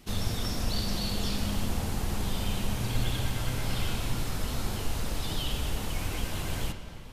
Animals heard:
American Robin, Indigo Bunting, Red-eyed Vireo, White-breasted Nuthatch